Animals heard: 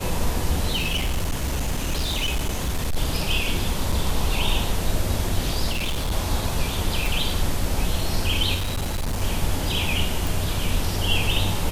Black-and-white Warbler, Eastern Wood pewee, Ovenbird, Red-eyed Vireo